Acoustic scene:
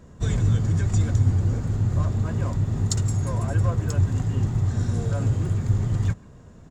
car